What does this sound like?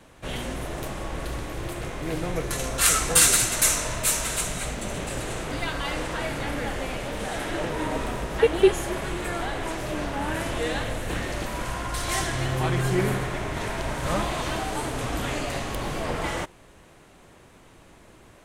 Walking through a shopping mall, in binaural audio. You can hear as I pass by people and shopping departments closing up shop. Some person goes beep beep for some reason at 15 seconds into the recording.
chatter, mall, ambiance, people, walking, spoken